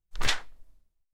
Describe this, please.
34/36 of Various Book manipulations... Page turns, Book closes, Page